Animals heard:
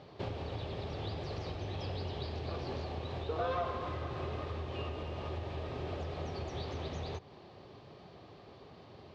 American Goldfinch, Canada Goose